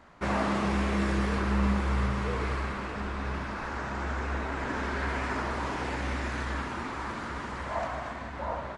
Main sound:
dog bark